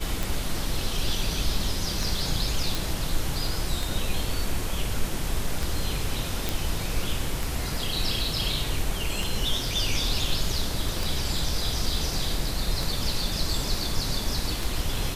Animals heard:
Black-capped Chickadee, Chestnut-sided Warbler, Eastern Wood pewee, Mourning Warbler, Ovenbird, Red-eyed Vireo, Scarlet Tanager